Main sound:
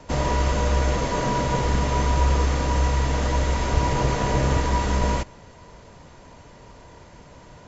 fan